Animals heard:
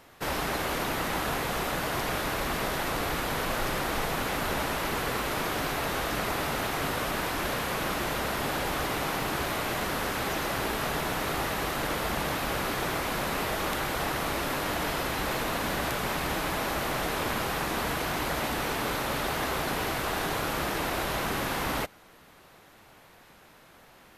White-crowned Sparrow